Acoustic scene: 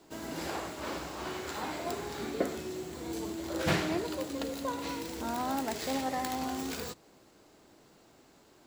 restaurant